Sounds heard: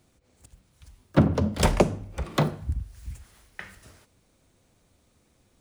door open close, footsteps